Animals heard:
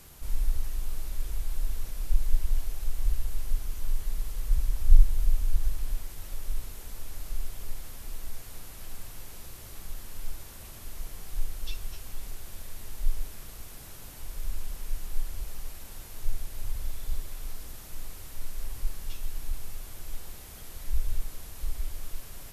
Rock Wren